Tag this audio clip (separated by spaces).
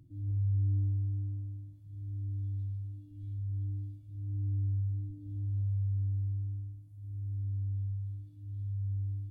singing-bowl percussion scale relaxation pentatonic meditation antique relaxing meditative himalayan brass